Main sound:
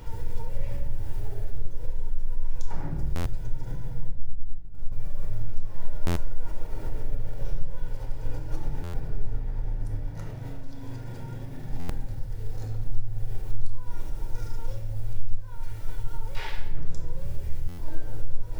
mosquito